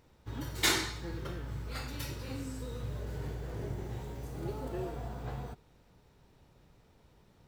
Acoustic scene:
restaurant